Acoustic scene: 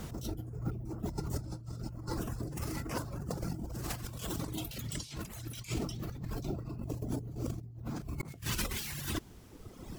elevator